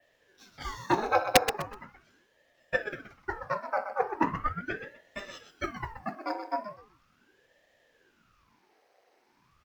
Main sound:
laughter